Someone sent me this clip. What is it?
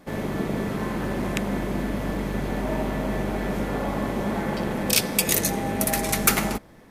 Vending Machine ADM
Purchasing of a snack at a vending machine
dispense, vending-machine, snack